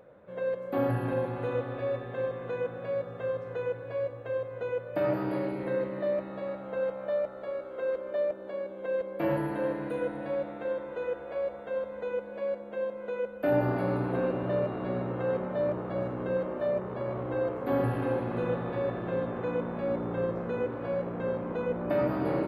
Genre: Horror
My old school style of horror music